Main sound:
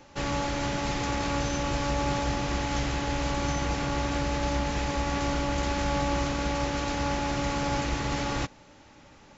fan